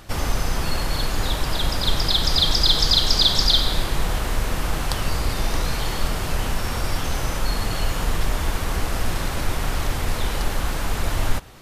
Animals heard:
Black-throated Green Warbler, Blue-headed Vireo, Eastern Wood pewee, Ovenbird